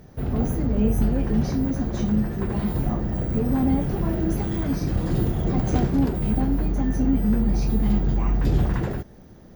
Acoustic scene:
bus